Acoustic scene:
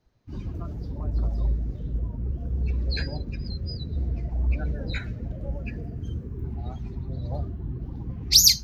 park